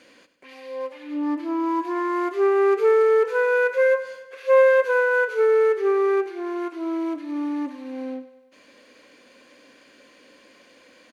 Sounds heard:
wind instrument and woodwind instrument, musical instrument, music